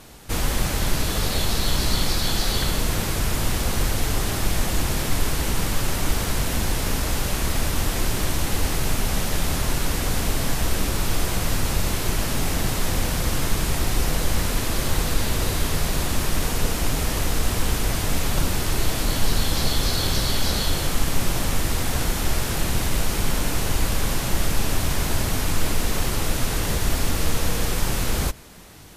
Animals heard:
Ovenbird